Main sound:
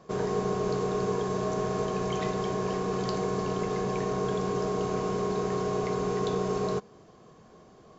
pump